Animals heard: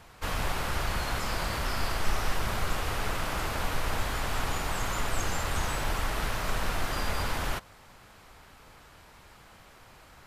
Black-throated Blue Warbler, Black-throated Green Warbler, Blackburnian Warbler